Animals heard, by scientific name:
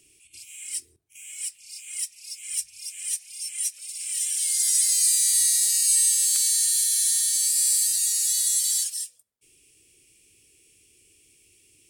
Acanthoventris drewseni